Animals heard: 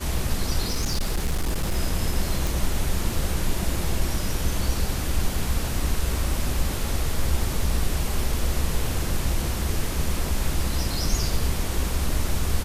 Black-throated Green Warbler, Brown Creeper, Magnolia Warbler